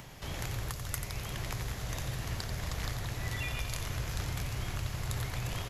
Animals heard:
Northern Cardinal, Wood Thrush